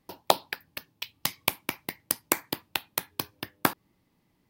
This sound represents a clap. When we want to show that we are proud of an action or a speech, we usually applaud. So I tried to transmit this action.